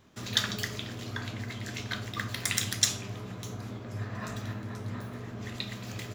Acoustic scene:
restroom